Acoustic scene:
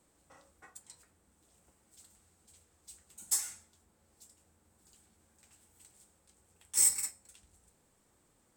kitchen